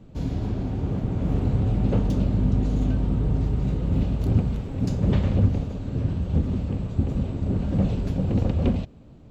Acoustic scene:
bus